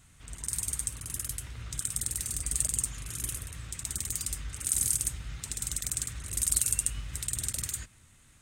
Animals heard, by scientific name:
Platypedia minor